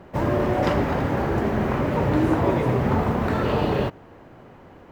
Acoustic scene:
crowded indoor